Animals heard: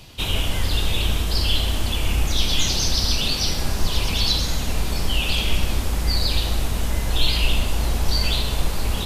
Black-throated Blue Warbler, Canada Warbler, Red-breasted Nuthatch, Red-eyed Vireo